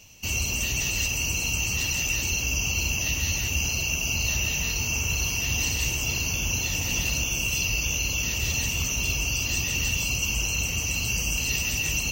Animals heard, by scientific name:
Microcentrum rhombifolium